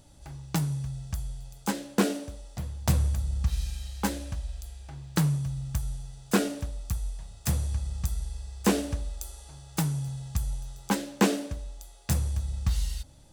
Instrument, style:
drum kit, soul